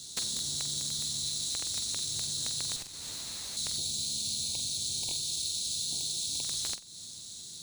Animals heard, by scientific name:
Neocicada hieroglyphica